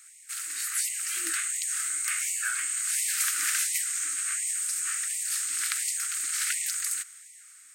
Atmo Jungle Hunting 13h00m 11.07.201148k
Recorded in 2011 on the documentary "Arutam" project. With a Rode Stereo XY mic thru a Boom. This one was recorded on a hunting with the indians